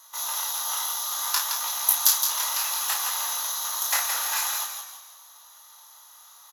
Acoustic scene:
kitchen